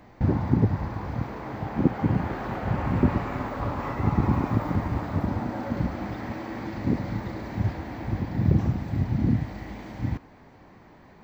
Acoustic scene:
street